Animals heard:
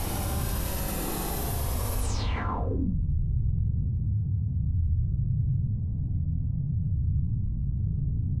Northern Waterthrush